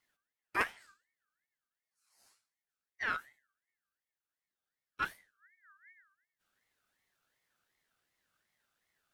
Male grounting recorded in house with Se 4400a microphone and focusrite clarett 2pre USB. I also removed noise in izotope rx and did a little gating to make sure that only clear grunts are audible. Enjoy!